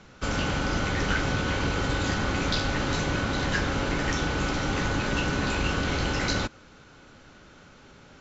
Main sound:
pump